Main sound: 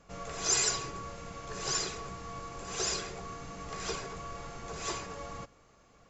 slide rail